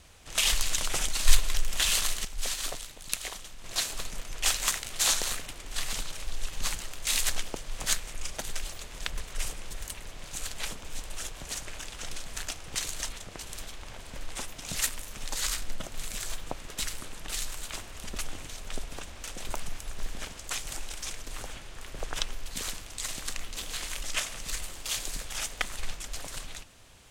Stowe Brook 3/Footsteps in Dry Leaves
A brook in a forest in Stowe, Vermont, recorded in mid October with a Marantz PMD661 using an Audio-Technica BP4025 stereo microphone. You can hear my footsteps as I'm walking through dry leaves, the splashing water as I stop several times by a brook, and, towards the end, some crows cawing in the trees.
dry-leaves, ambient, footsteps, crows, Vermont, forest, brook, stream, field-recording, water